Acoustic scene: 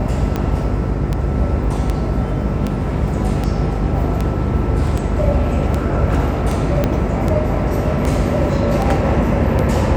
subway station